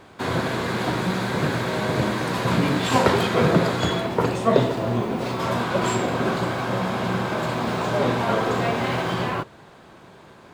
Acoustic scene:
cafe